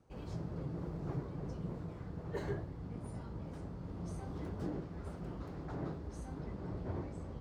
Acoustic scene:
subway